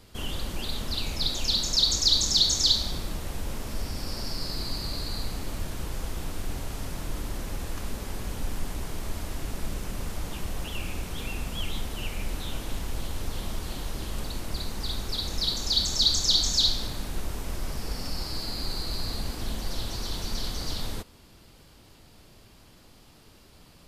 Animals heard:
Ovenbird, Pine Warbler, Scarlet Tanager